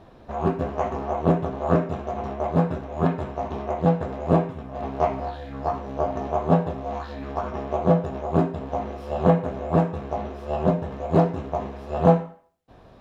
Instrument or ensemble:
didgeridoo